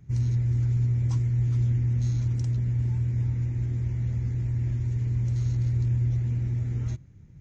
Fokker 50 Turboprop Aircraft Taxi and Takeoff
Field-recording from inside a Fokker 50 passenger turboprop aircraft during the taxi and then spin up of the propellers during takeoff and climb to cruise. Some light voices in background.
Cabin-Recording, Field-Recording, Takeoff